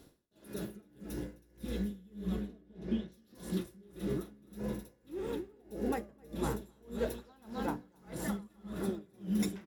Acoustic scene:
restaurant